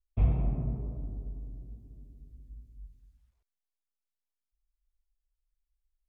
large searchlight turning on in medium outdoor space. to make effect sound closer increase low-end. 6-channel surround.